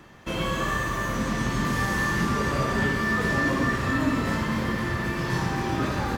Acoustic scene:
cafe